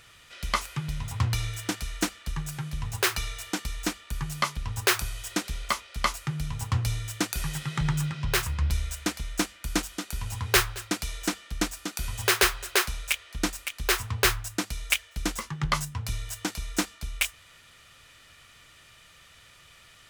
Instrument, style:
drum kit, latin